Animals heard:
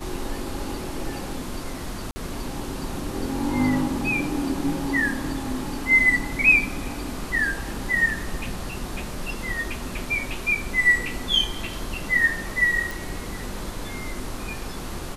Yellow-backed Oriole